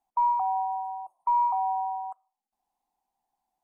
sil opndr dingdong
A MTR South Island Line public address, which only contains a sound effect of 'ding-dong' to notify passengers that the doors is opened.
Note that the pitch and speed of the announcements played on SIL trains may be higher/faster than what it should be.
announcement, public-address, railway, south-island-line